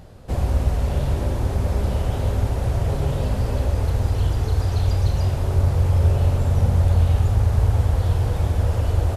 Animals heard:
Ovenbird, Red-eyed Vireo